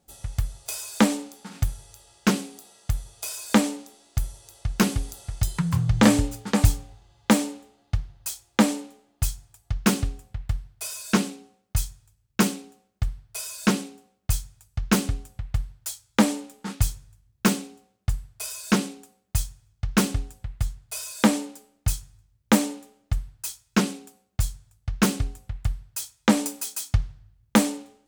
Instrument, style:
drum kit, funk